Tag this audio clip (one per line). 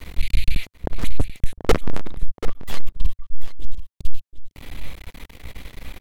alien
supernatural